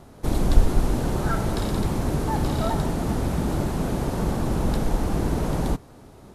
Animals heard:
Canada Goose